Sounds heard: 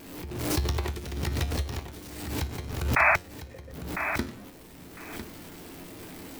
keyboard typing